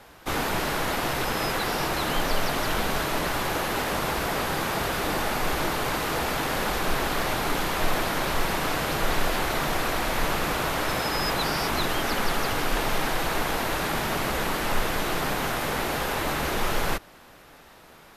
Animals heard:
American Pipit, White-crowned Sparrow